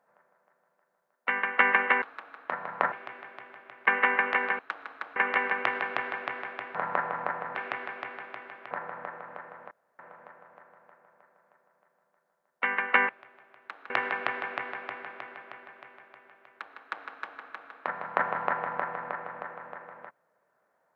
Dub Stabs E min 96Bpm
96Bpm, Deep, Dub, Techno